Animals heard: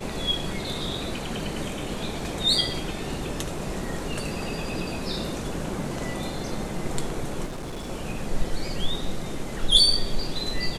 Apapane, Iiwi